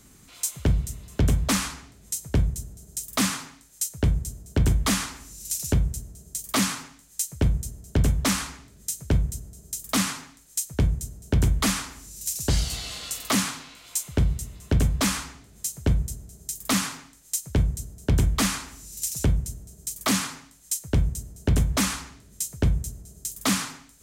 Dubstep Drumloop 142 BPM
Basic Dubstep Drumloop by Lord Lokus
Drumloop done with FL Studio 12
Oneshot Samples in Pianoroll
Mix & Mastered with Compressor, EQ, Limiter
Drums, Dubstep, Kick